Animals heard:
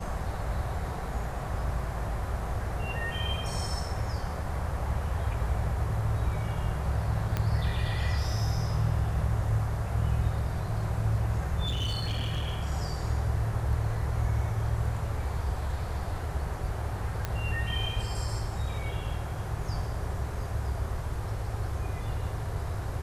Wood Thrush